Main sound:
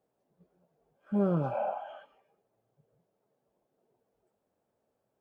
sigh